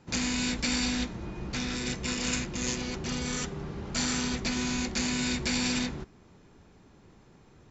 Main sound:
slide rail